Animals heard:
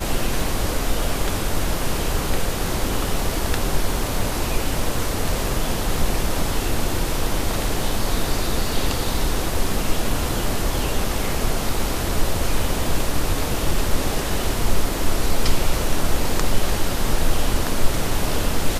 Ovenbird